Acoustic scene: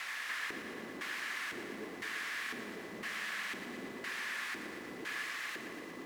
park